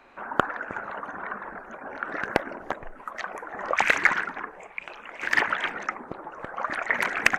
Underwater (small river)
This is a first attempt to record sound underwater, I build a small hydrophone according to the instruction gave us by digifishmusic, I could probably make it better but all considered I'm pleased whit it. The Hydrophone was placed in a small river near where I live, just below the water surface but unfortunately it kept bouncing against the rocks so it's a bit noisy. Enjoy!
bubbling, hydrophone, river, stream, underwater, water